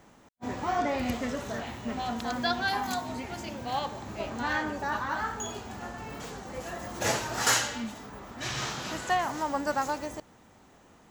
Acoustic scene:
crowded indoor